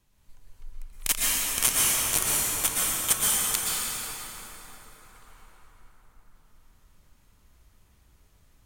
Winding up a disposable Camera
I used a Condenser mic to record this sound. I wound up my disposable camera at cvs.
camera, wind, motor, up, disposable